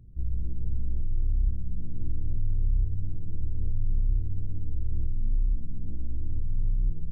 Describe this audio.
sh Machine Room 1
Developed for use as background, low-level sound in science fiction interior scenes. M-Audio Venom synthesizer. Low-frequency hum, cyclical rumble. Changes slowly over time.
futuristic, machine, synthesized